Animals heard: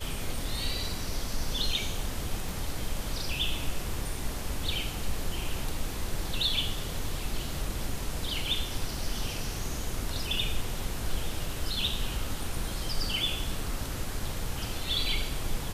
Black-throated Blue Warbler, Eastern Chipmunk, Hermit Thrush, Red-eyed Vireo